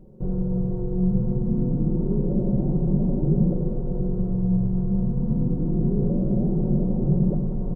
Kaiju Lab Interior Ambience #1
Laboratory/Control Room ambiance reminiscent of 1960s science fiction films. Created with Reaktor 5.8
Laboratory, Ambient, Kaiju, Sci-Fi